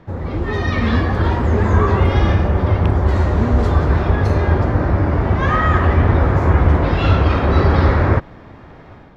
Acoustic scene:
residential area